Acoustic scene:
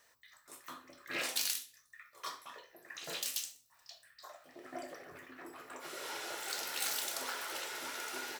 restroom